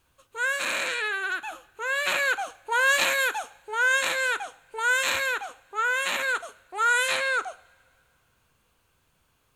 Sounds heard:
crying and sobbing, human voice